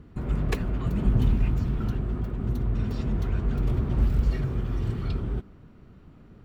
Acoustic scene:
car